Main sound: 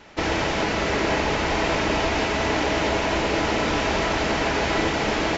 fan